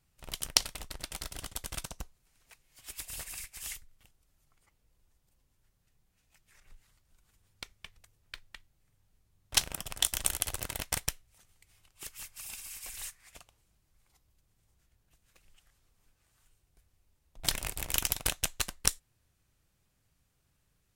Cards Shuffling
Shuffling cards various times
cards, shuffle, shuffling-cards, shuffling-deck